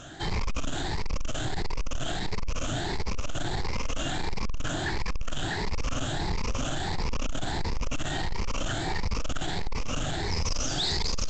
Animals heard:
American Robin, Chestnut-sided Warbler, Wood Thrush